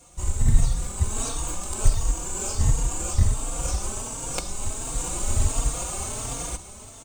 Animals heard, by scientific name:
Neotibicen latifasciatus